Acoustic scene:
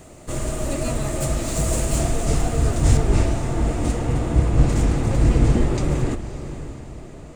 subway